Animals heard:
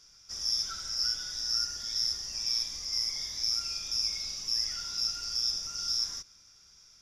Black-faced Antthrush, Cinnamon-rumped Foliage-gleaner, Gray Antbird, Hauxwell's Thrush, Piratic Flycatcher, White-throated Toucan